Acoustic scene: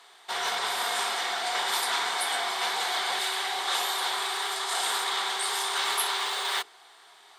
subway